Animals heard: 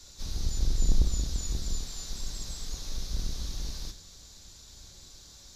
Golden-crowned Kinglet